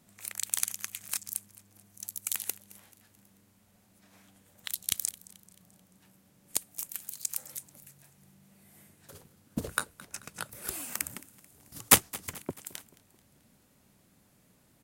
Candy Wrapper Foley!